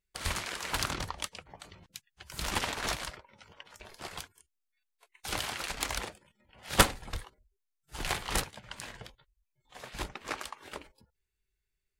Grabbing and releasing a large sack of potatoes, with a paper rustle sound.
fold, potatoes, rustle, sack